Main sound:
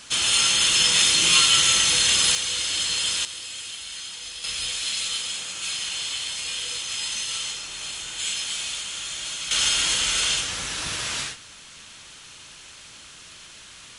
power saw